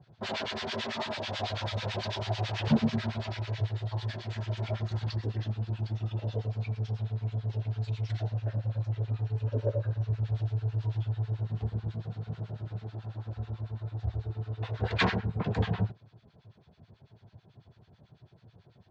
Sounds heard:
door open close, toilet flushing